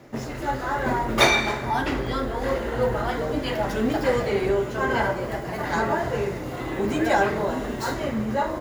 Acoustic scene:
cafe